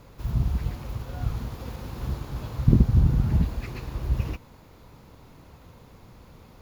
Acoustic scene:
park